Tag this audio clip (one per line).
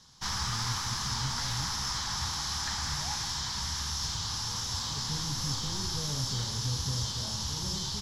bicycle
nature
human
field-recording
announcer
cicadas